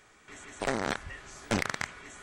nice fart 2
nascar, car, gas, weird, space, noise